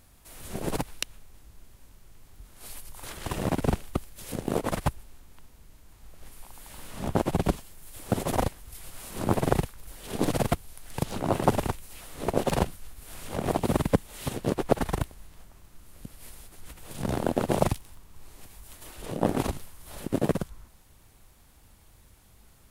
Close-micd Snow Steps
Don't often get snow here in the UK so thought I'd grab the opportunity. My ankle bone cracks at -0'21"!
crunch, Field-recording, snow, snow-crunch, steps, walking-through-snow